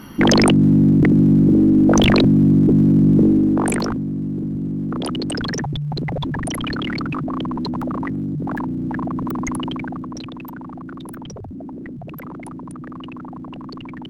Broken bleeps sound created with a feedback loop in Ableton Live.
Starts rhythmically, but then I move a knob and goes chaotic.
The pack description contains the explanation of how the sounds where created.